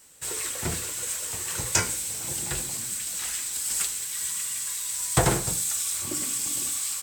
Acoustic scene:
kitchen